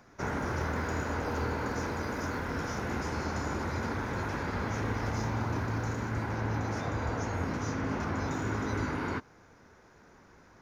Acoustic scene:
street